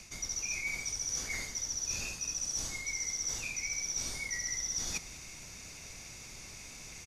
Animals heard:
White-necked Thrush